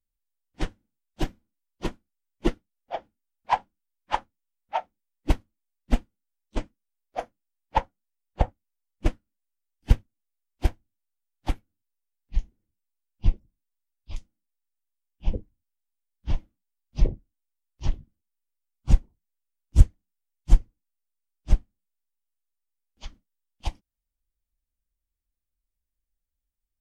swooshes and swishes
me swinging various objects in front of my microphone to get loud swooshes. recorded at my desk, slightly edited to remove background noise
foley, swish, swoosh, swooshes, weapon, woosh